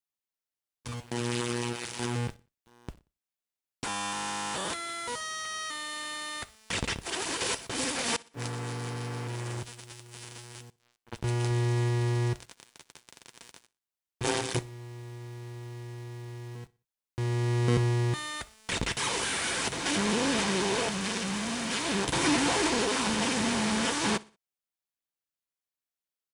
ps electric
This sound was once a photoshop file.
beep, computer, data, digital, harsh, noise